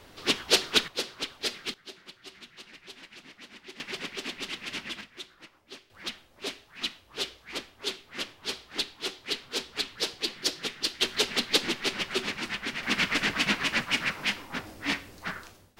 Whoosh Swish Helicopter 01
whoosh, swish